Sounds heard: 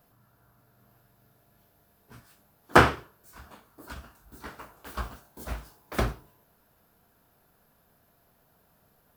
footsteps